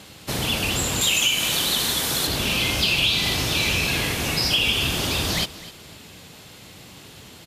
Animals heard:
Black-capped Chickadee, Ovenbird, Red-eyed Vireo, Rose-breasted Grosbeak, Wood Thrush